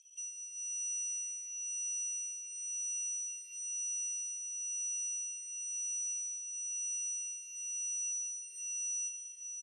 Doepfer A-110-1 VCO Saw - F#8
Sample of the Doepfer A-110-1 sawtooth output.
Captured using a RME Babyface and Cubase.
A-100, analog, electronic, Eurorack, falling-slope, modular, multi-sample, negative, sawtooth, slope, synthesizer, VCO, wave, waveform